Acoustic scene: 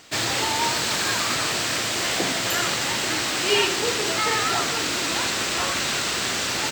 park